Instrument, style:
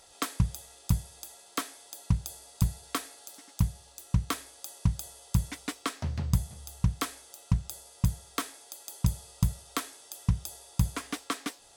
drum kit, rock